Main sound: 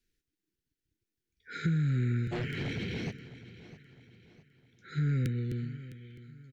sigh